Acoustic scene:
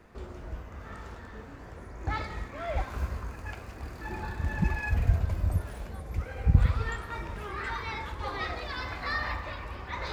residential area